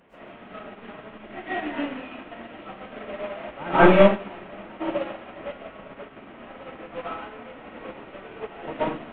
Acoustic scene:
cafe